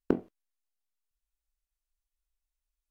Tuba Percussion - Kick Drum
Kick drum made by banging on a tuba. Made as part of the Disquiet Junto 0345, Sample Time.
percussion, drums, tuba, percussive